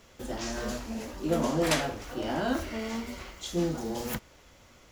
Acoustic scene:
crowded indoor